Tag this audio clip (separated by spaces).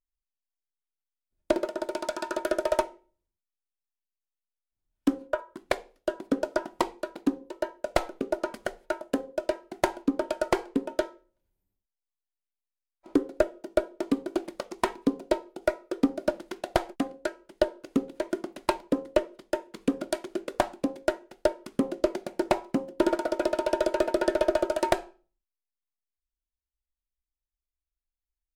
groove latin percussion